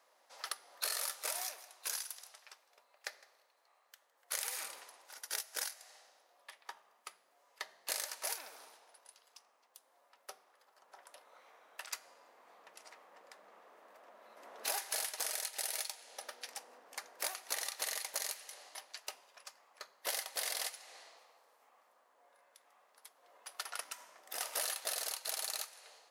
13092014 gronów retreading 002
Fieldrecording made during field pilot reseach (Moving modernization
project conducted in the Department of Ethnology and Cultural
Anthropology at Adam Mickiewicz University in Poznan by Agata Stanisz and Waldemar Kuligowski). Sound recorded in the retreading company in Gronów. Recordist: Adrianna Siebers. Editor: Agata Stanisz
roadside, gron, w, road, lubusz, retreading, fieldrecording, noise, poland, car, machine